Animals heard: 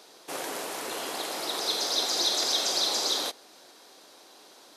Ovenbird